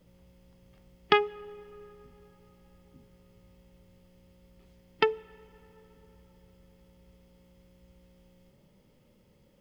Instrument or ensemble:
electric guitar